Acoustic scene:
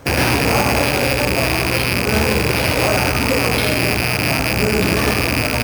restaurant